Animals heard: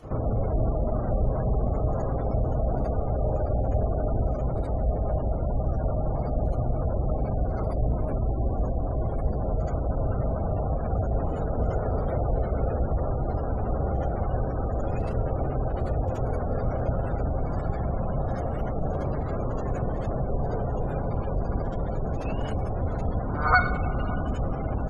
Canada Goose